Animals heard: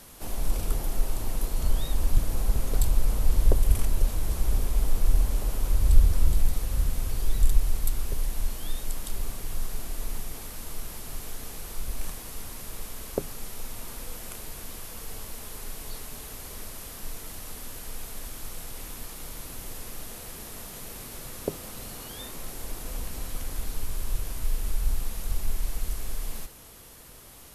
Hawaii Amakihi